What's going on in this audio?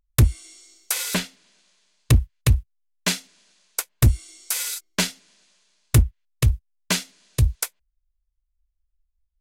beat with snare 4 4 125bpm blobby type kick fizzy hats 3456-3467
beat with snare 4 4 125bpm blobby type kick fizzy hats
drum-loop, groovy, quantized, percs, loop, beat, drum, dance